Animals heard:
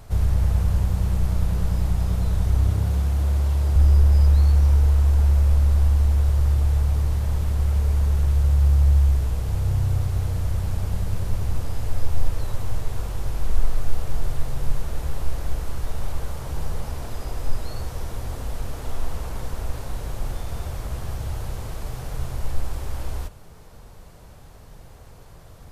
Black-throated Green Warbler